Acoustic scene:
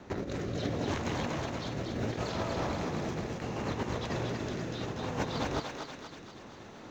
park